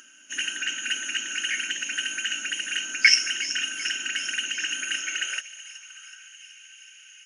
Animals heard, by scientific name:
Dendropsophus minutus, Leptodactylus podicipinus